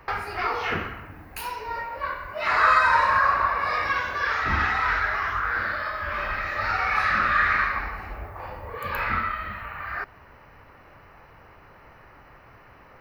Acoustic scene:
crowded indoor